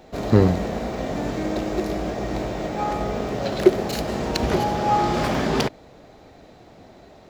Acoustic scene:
cafe